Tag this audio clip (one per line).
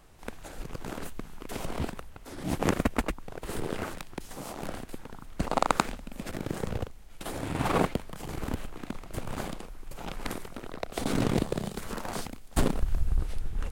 hard
snow